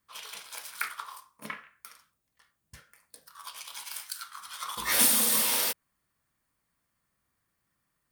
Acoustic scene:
restroom